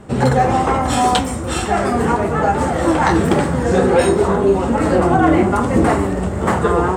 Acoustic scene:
restaurant